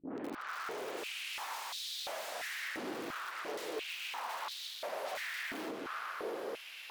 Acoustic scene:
crowded indoor